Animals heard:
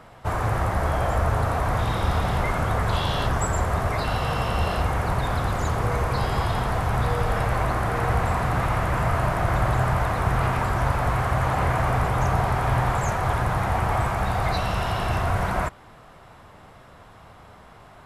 American Goldfinch, American Robin, Black-capped Chickadee, Mourning Dove, Red-winged Blackbird